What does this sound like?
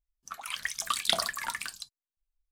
Small Pour 006
aqua, aquatic, bloop, blop, crash, Drip, Dripping, Game, Lake, marine, Movie, pour, pouring, River, Run, Running, Sea, Slap, Splash, Water, wave, Wet